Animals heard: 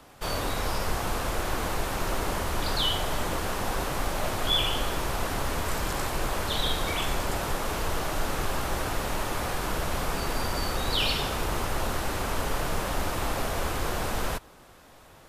Black-throated Green Warbler, Blue-headed Vireo